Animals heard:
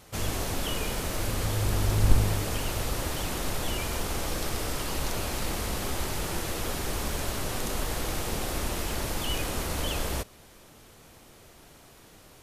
American Robin